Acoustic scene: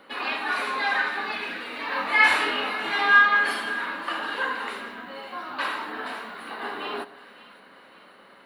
cafe